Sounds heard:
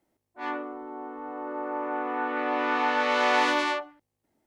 keyboard (musical), brass instrument, musical instrument, music